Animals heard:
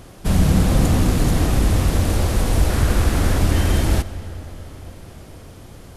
Red-eyed Vireo